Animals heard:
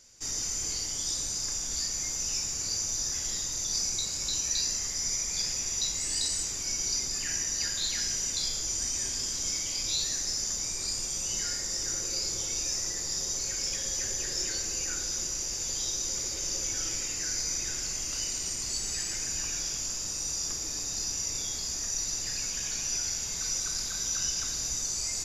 Buff-breasted Wren, Buff-throated Saltator, Plumbeous Antbird, Solitary Black Cacique